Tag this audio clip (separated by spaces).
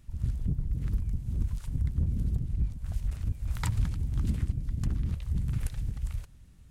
footsteps hiking walking